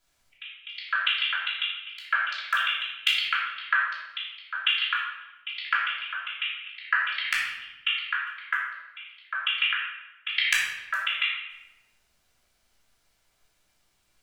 One in a series of somewhat similar sounds created by playing some sounds into a few strange delays and other devices.
ambient, delay, echo, filter, glitch, rhythmic, sound-design, synth